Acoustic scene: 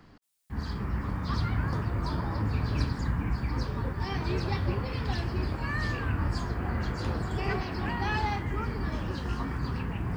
park